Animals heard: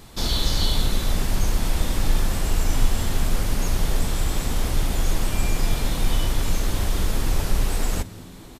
Black-capped Chickadee, Hermit Thrush, Ovenbird